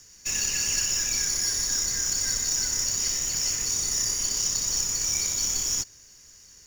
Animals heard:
Buff-breasted Wren, Buff-throated Woodcreeper, Goeldi's Antbird, Spot-winged Antshrike, Striped Woodcreeper